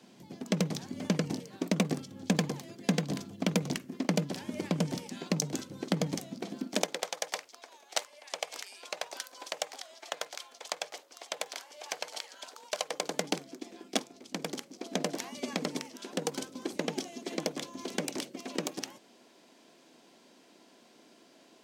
Ugandan song and drums
A local music group called Clone perform a lively song and dance with a group of drummers at Dewe near Kampala in Uganda. Recorded on Zoom H2.
africa, african-drums, beat, drum, drums, folk-music, folk-song, live-performance, percussion, rhythm, uganda